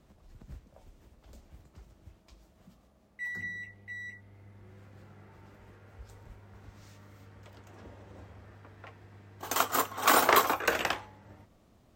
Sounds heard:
cutlery dishes, footsteps, microwave, wardrobe drawer open close